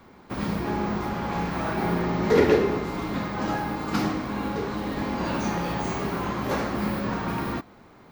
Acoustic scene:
cafe